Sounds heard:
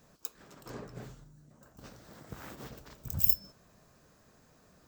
keychain